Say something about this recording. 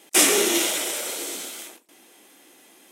Blood Spurt2
Sword noises made from coat hangers, household cutlery and other weird objects.
War, Action, Fight, Foley, Battle